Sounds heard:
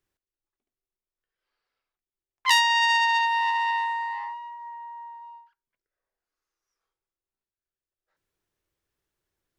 trumpet, brass instrument, musical instrument, music